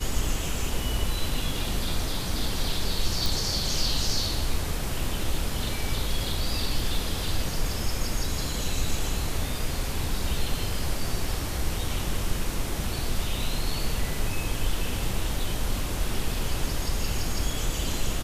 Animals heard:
Blackburnian Warbler, Eastern Wood pewee, Hermit Thrush, Ovenbird, Red-eyed Vireo, Winter Wren